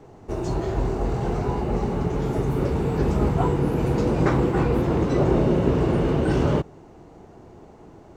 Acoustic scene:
subway